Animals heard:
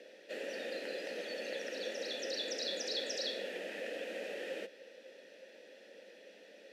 Ovenbird, Winter Wren